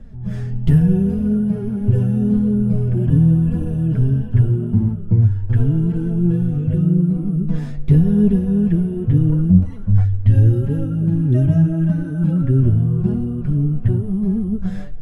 The Doo Doo Song
A silly piece of music. No vocals, just "doo doo". No, not that kind of doo doo...